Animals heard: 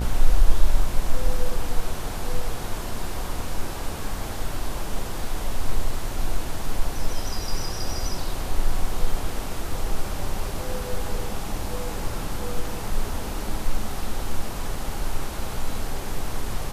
Mourning Dove, Yellow-rumped Warbler